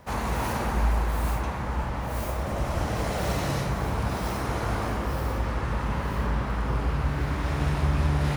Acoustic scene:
street